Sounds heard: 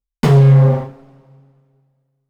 snare drum, drum, percussion, musical instrument, music